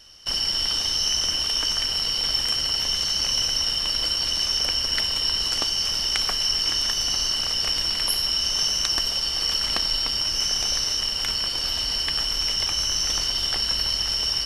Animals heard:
White-eared Ground-Sparrow